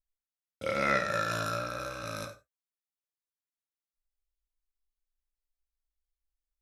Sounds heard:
burping and eructation